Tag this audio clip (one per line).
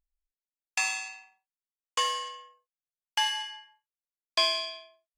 hard
sword
bright
clank
brutal
unique
hit
metalic